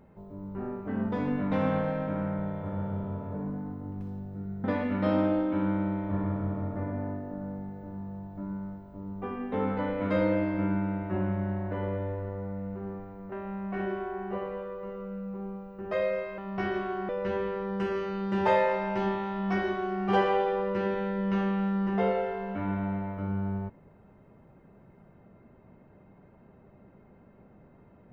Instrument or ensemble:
solo piano